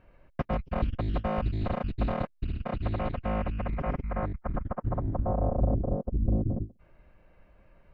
Abstract Drilling Effect
Please check up my commercial portfolio.
Your visits and listens will cheer me up!
Thank you.
electronic, synth, sfx, soft, drill, electronica, digital, effekt, Abstract, effect, software